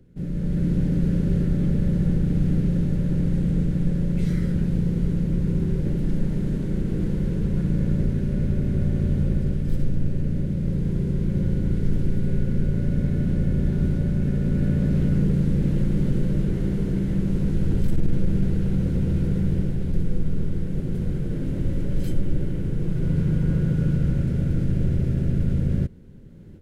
Autobus Interurbano Madrid Parte Atras Mucho ruido de motor